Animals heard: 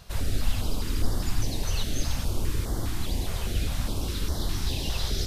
Chipping Sparrow, Indigo Bunting, Ovenbird, Red-eyed Vireo